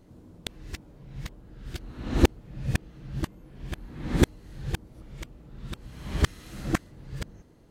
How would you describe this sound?
Table Slap Reverse
I slapped a desk and reversed the sound.
MTC500-M002-s13, slap, table